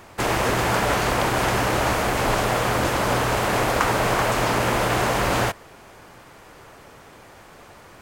RAIN INT GARAGE 5-22-2013
Moderately heavy late night rainstorm recorded 22 May 2013 inside my garage in Beaverton, Oregon. Character is muted outside rainfall and roof with occasionall close-field sounds of dripping and impacting raindrops on door. Intensity of rain ebbs and flows throughout clip.
Recorded with Canon T4i DSLR & PolarPro stereo mic. Track stripped out with Quicktime Pro.
ambient, field-recording, interior, muted, rain